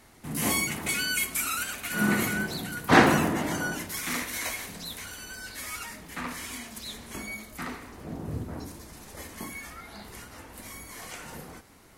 early morning passerby medina marrakesh
This recording was made in Medina, Marrakesh in February 2014.
Binaural Microphone recording.
Early, Marrakesh, Medina, morning, passerby